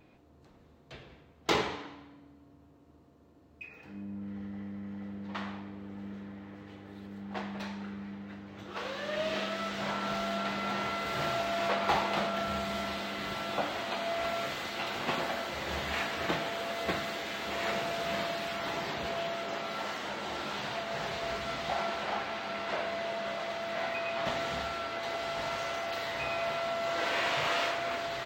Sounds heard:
microwave, vacuum cleaner